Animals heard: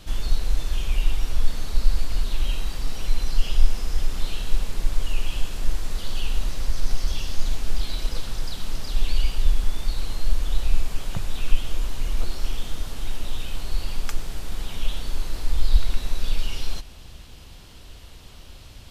Black-throated Blue Warbler, Eastern Wood pewee, Ovenbird, Red-eyed Vireo, Winter Wren